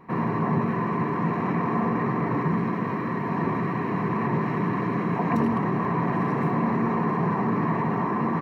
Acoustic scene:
car